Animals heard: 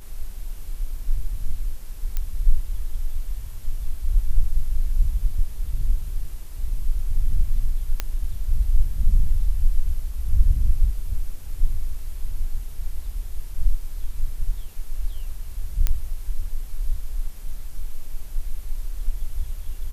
Gray-crowned Rosy-Finch, Rock Wren